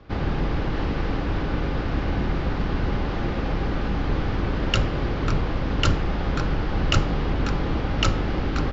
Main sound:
valve